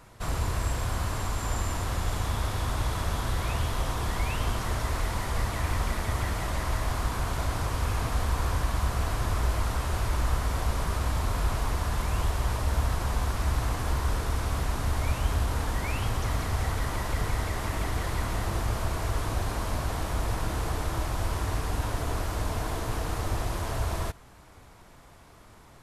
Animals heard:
Cedar Waxwing, Northern Cardinal